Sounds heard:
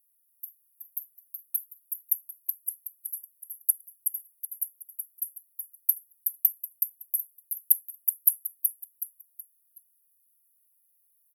insect, wild animals, animal